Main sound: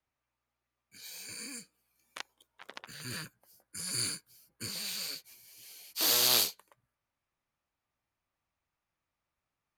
throat clearing